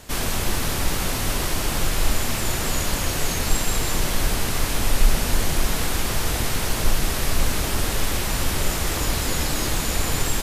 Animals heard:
Golden-crowned Kinglet, Yellow-rumped Warbler